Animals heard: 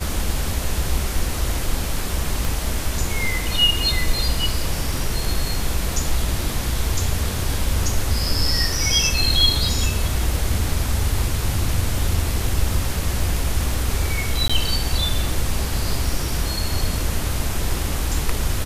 Black-throated Green Warbler, Hermit Thrush, Ovenbird